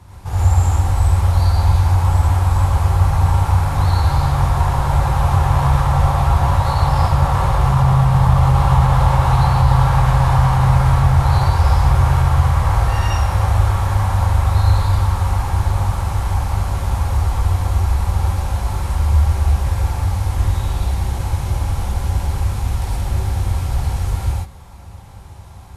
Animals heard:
Blue Jay, Eastern Phoebe, Yellow-bellied Sapsucker